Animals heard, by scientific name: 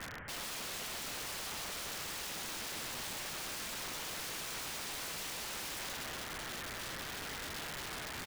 Microcentrum rhombifolium